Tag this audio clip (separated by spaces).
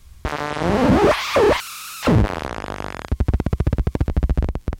noise lofi atari